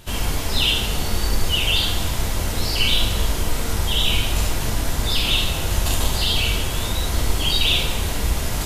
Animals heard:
Black-throated Green Warbler, Eastern Wood pewee, Red-eyed Vireo